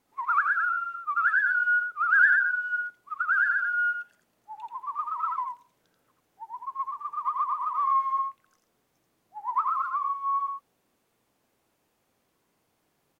Bird Whistle SFX - all done with my vocals, no processing.